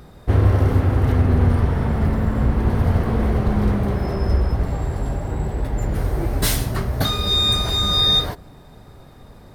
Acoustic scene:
bus